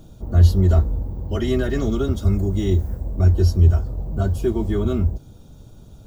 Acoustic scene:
car